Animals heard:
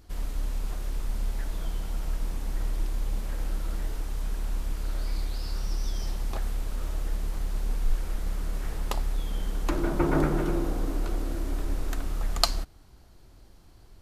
Northern Parula, Red-winged Blackbird